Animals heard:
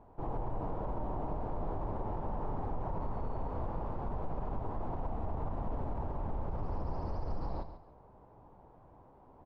Black-throated Green Warbler, Dark-eyed Junco, Pine Warbler